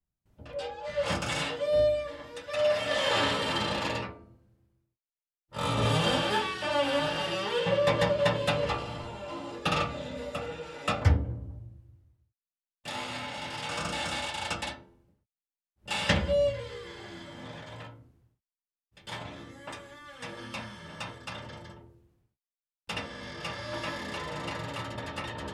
Foley Object Metal Oven Creaks Mono
Old Oven Metal Creaks (x20).
Gear: AKG C411 (x10) // Geofón (x10)